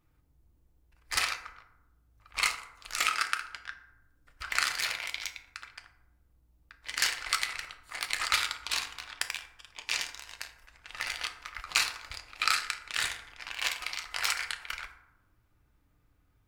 I shook/rattled an over the counter bottle of pain relievers. The bottle is plastic with a plastic lid, and the bottle was fairly full.